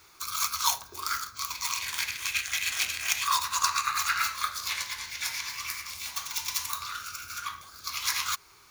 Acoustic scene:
restroom